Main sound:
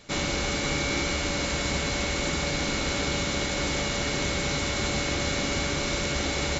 pump